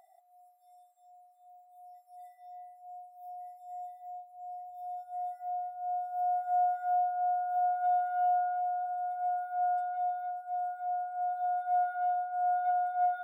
Nepal Singing Bowl
A small singing bowl from Nepal. Struck 3 times and let ring. Then sung twice with a leather wrapped beater. Pitch is somewhere between F and F# with plenty of overtones.